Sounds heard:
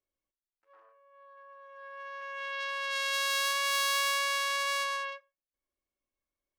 trumpet, brass instrument, musical instrument, music